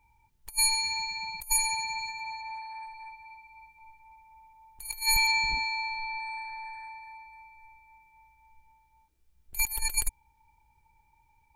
Service Bell ringing (Angry)
Forceful/angry attack banging on a standard desk/hotel service bell.
Recorded on Zoom H4.
angry, bell, chime, customer, ding, force, hotel, ring, serve